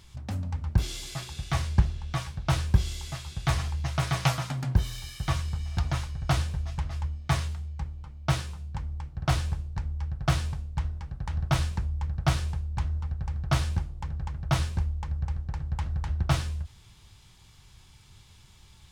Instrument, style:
drum kit, rock